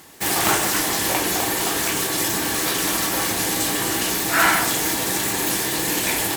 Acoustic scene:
restroom